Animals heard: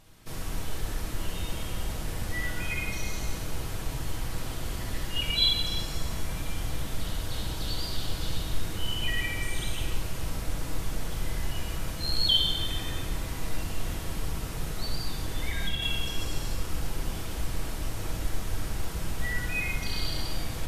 Eastern Wood pewee, Hermit Thrush, Ovenbird, Red-eyed Vireo, Wood Thrush